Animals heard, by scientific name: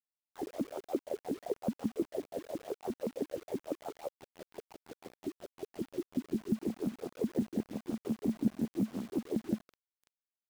Metrioptera saussuriana